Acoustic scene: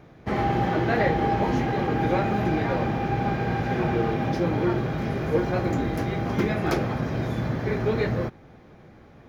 subway